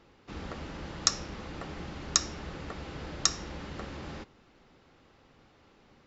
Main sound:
valve